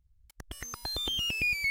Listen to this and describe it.
Digital glitch 057
Little beep mellody.
Created using a VST instrument called NoizDumpster, by The Lower Rhythm.
Might be useful as special effects on retro style games or in glitch music an similar genres.
You can find NoizDumpster here:
artificial, beep, beeping, computer, digital, electronic, glitch, harsh, lo-fi, noise, NoizDumpster, TheLowerRhythm, TLR, VST